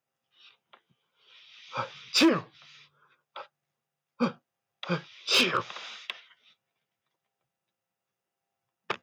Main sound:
sneeze